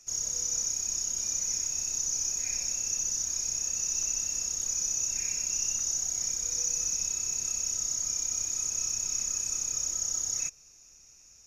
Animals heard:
Black-faced Antthrush, Gray-fronted Dove, Great Antshrike, unidentified bird